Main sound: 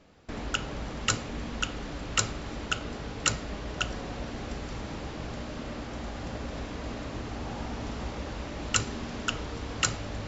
valve